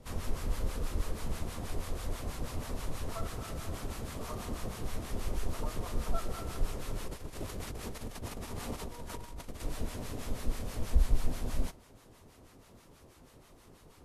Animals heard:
Canada Goose